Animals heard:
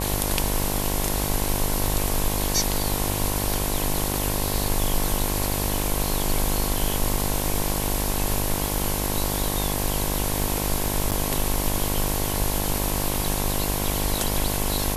Eurasian Skylark, Hawaii Amakihi